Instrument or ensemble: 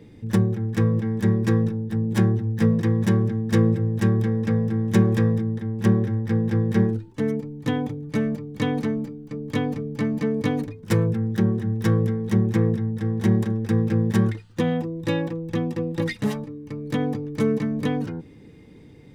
acoustic guitar